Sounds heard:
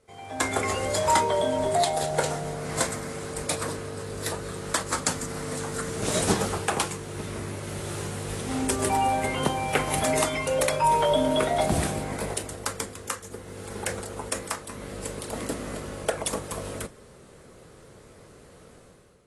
keyboard typing, phone ringing